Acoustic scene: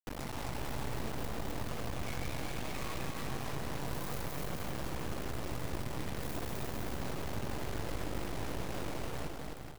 park